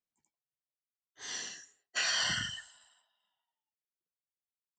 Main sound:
sigh